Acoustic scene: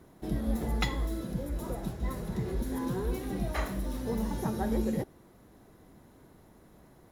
restaurant